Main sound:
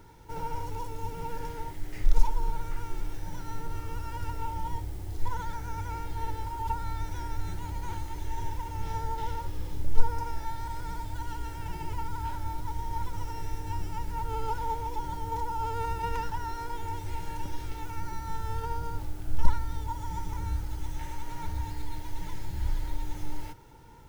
mosquito